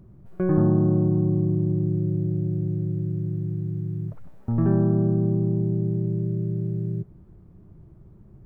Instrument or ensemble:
electric guitar